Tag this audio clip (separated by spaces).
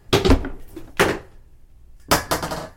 bucket dustpan foley toppled